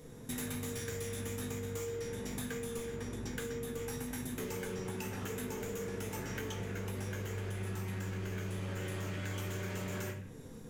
Street action - dark thriller movie drone background
Street, creepy, cinematic, terror, rythm, film, music, drama, action, drone, drum, dramatic, thriller, background, dark, suspense, movie, thrill, scary